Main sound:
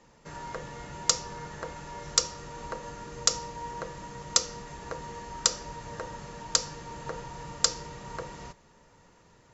valve